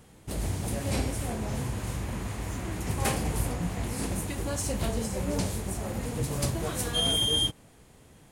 A few minutes of tram ride in Wrocław / Poland
Recorded with Lenovo p2 smartphone.